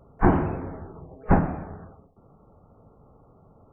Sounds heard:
explosion